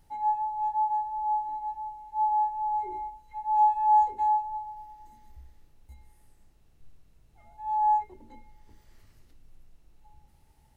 A wine glass being played in different ways.
glass, hydrophone, tonal, tone, wine, Wineglass